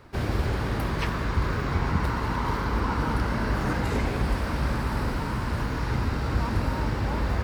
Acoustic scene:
street